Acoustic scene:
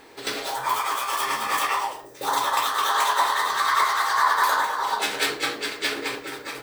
restroom